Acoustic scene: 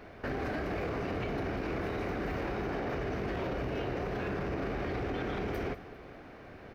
subway